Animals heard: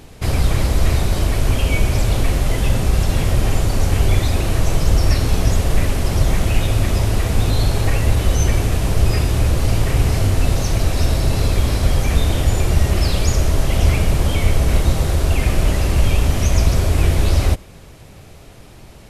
Gray Catbird